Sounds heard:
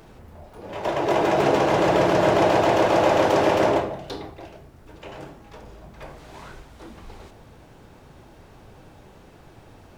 engine, mechanisms